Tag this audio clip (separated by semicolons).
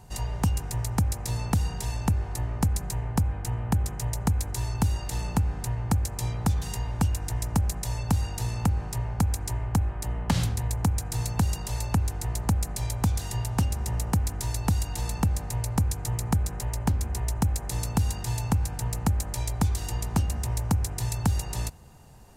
dance; runway-beat; high-fashion; loop; runway; fashion-beat; fashion; elegant; future; beat